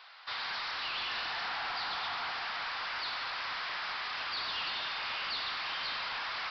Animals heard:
American Goldfinch, Red-eyed Vireo